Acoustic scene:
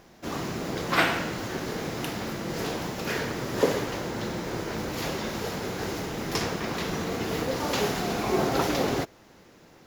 subway station